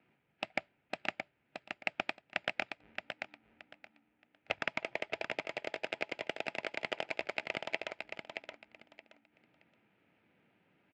Mouse, variety of clicking
Different speeds of clicking the mouse button.
computer, mouse